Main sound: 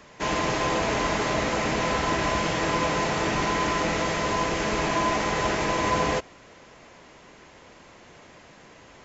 fan